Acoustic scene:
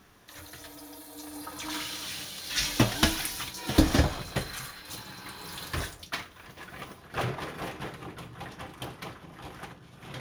kitchen